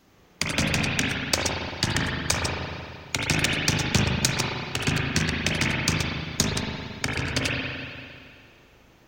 Keyboard typing numbers
computer, keyboard, numbers, typing